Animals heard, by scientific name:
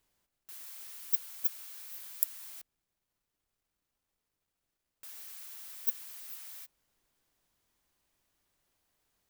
Yersinella raymondii